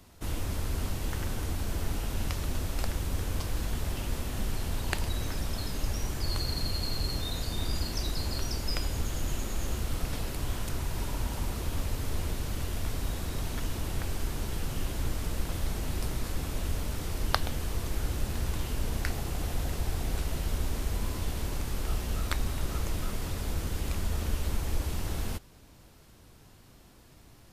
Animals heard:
Winter Wren